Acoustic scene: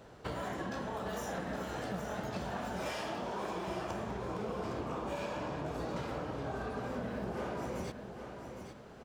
restaurant